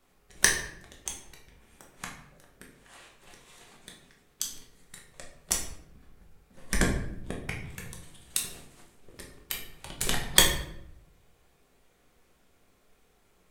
umbrella clicks and clacks
A sound of an umbrella handle expanding and retracting, making clicking sounds.
Great for Foley and sound design.
Recorded with a Tascam TM-80 in a non sound proofed room, without an anti-pop filter.
The umbrella was fairly close from the mic during recording.
The post-processing was minor, just an EQ to cut out some of the superfluous low frequencies.
You can mention me if you like to, or give a link to the project containing this sound, but that's totally up to you.
clack, click, close, closing, expand, expanding, foley, handle, metal, open, opening, retract, retracting, umbrella